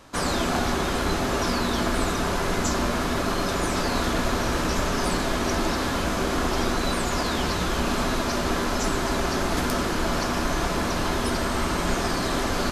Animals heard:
Rufous-collared Sparrow, Yellow-faced Grassquit